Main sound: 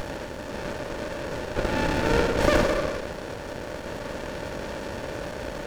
sneeze